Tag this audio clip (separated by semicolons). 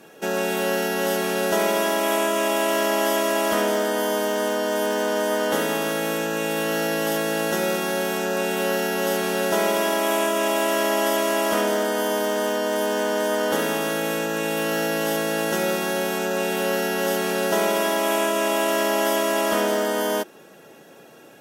120; 120bpm; bpm; kazoo; loop; synth; synthetyzer